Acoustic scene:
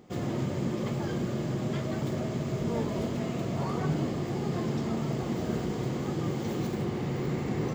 subway